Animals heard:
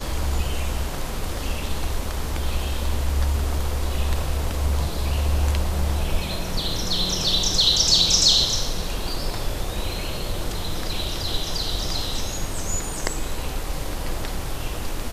Blackburnian Warbler, Eastern Wood pewee, Ovenbird, Red-eyed Vireo